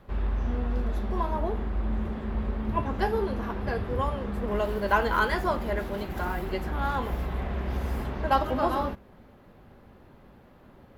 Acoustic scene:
restaurant